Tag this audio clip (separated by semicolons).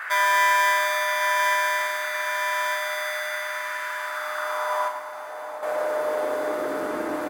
bells; chimes; decca-tree; music; orchestra; sample